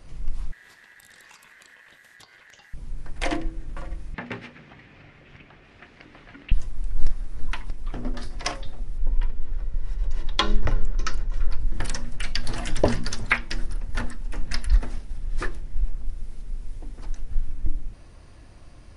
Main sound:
drip